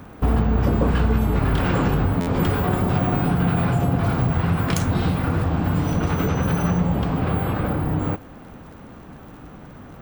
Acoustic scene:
bus